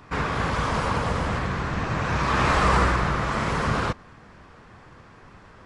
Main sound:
car